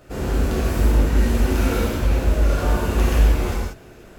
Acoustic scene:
subway station